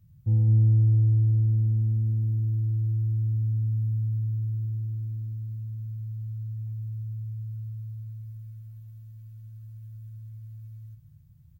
A7th up
Standard open A Major 7th chord. The same as A Major except the G (3rd) string which has the 1st fret held. Up strum. If any of these samples have any errors or faults, please tell me.
7th, acoustic, chords, clean, guitar, nylon-guitar, open-chords